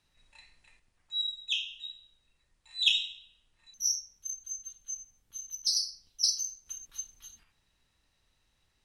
Question is: Genuine or ambient? The record will be more interesting if I say it's up to you to decide. Quite a good singer.